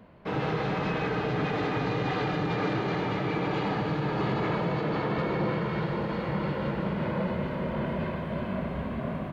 Record is done with digital HD Sony handycam HDR-CX105, 17.08.2011. at 21:53. This is loud evolving sound panning from left to right. Camera was faced front into the line of plane direction.
airplane, airport, anharmonic, aviation, comb, evolving, flying, jet, left, loud, low, night, noise, panning, recorded, right